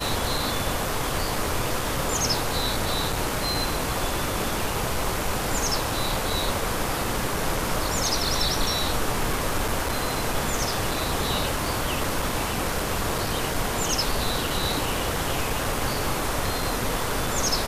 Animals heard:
Dusky Flycatcher, MacGillivray's Warbler, Mountain Chickadee, Western Tanager